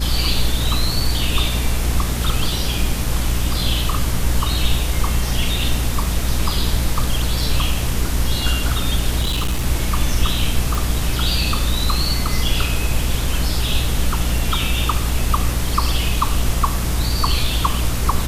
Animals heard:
Eastern Wood pewee, Hermit Thrush, Red-eyed Vireo, Unknown Mammal